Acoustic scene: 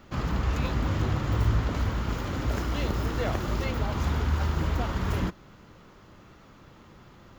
street